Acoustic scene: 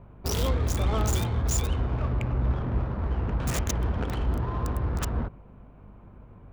park